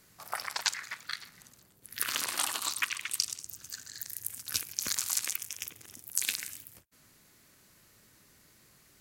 Recorded myself squishing up some pumpkin guts with a rode m5